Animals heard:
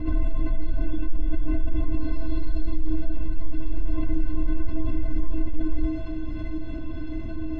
Blackburnian Warbler, Chipping Sparrow, Eastern Wood pewee, Hermit Thrush, Pine Warbler, Unknown